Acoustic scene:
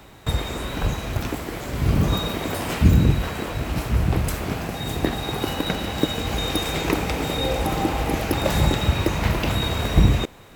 subway station